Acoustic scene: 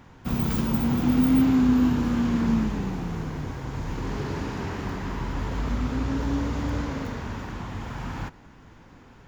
street